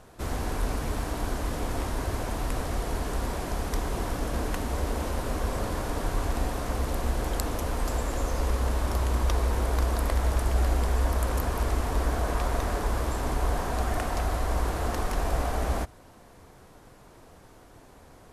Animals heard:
Black-capped Chickadee